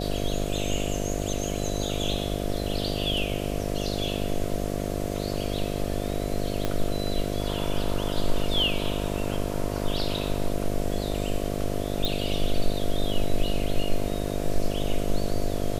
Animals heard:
Black-and-white Warbler, Black-capped Chickadee, Eastern Wood pewee, Ovenbird, Red-eyed Vireo, Veery, Yellow-bellied Sapsucker